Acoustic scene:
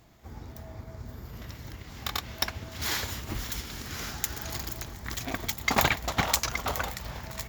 park